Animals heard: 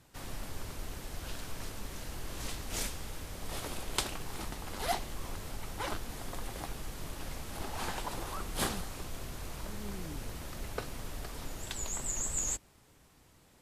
Black-and-white Warbler